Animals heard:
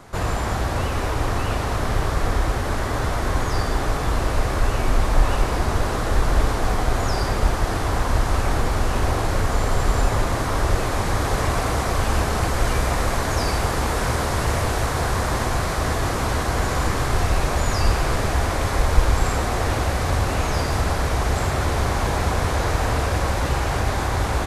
Red-winged Blackbird, unidentified bird